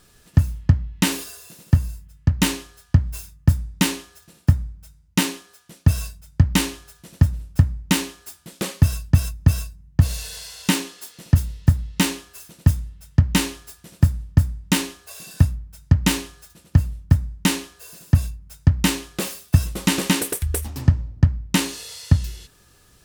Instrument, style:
drum kit, rock